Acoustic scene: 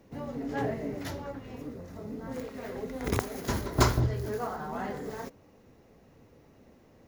crowded indoor